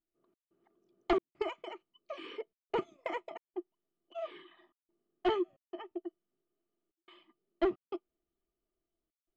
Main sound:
laughter